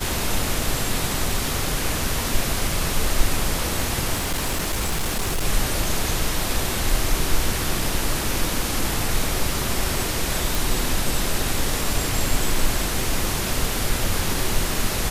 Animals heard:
Golden-crowned Kinglet, Yellow-rumped Warbler